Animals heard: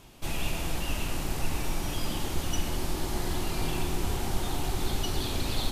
American Robin, Black-throated Green Warbler, Ovenbird, Red-eyed Vireo, Rose-breasted Grosbeak